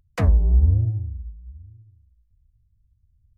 jelly kick
Kick with heavy flanger
bass-drum, bassdrum, bd, flanger, jelly, kick